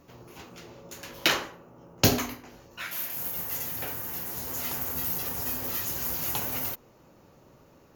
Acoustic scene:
restroom